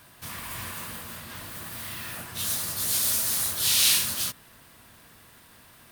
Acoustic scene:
restroom